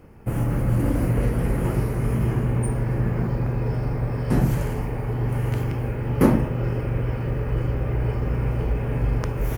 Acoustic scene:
elevator